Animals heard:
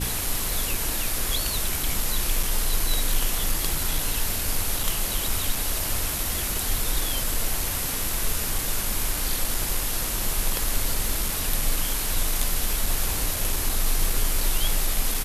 Eurasian Skylark, House Finch